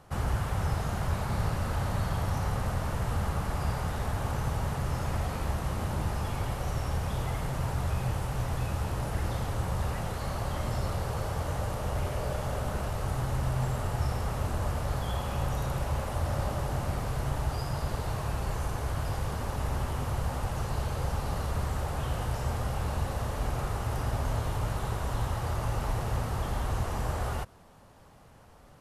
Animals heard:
Gray Catbird